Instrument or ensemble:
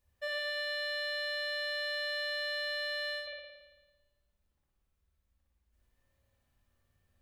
accordion